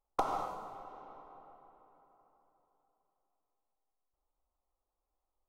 smash close
Synthetic tennis ball hit, smash, performed by the player.
ball, close, hit, smash, tennis